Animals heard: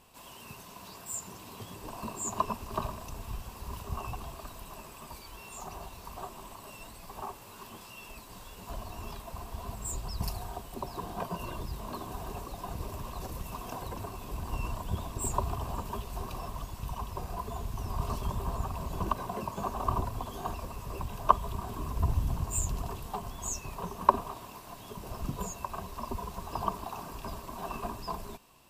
Kikuyu White-eye, White-eyed Slaty-Flycatcher